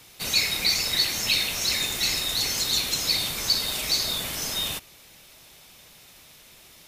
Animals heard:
Gray Apalis